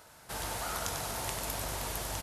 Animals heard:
American Crow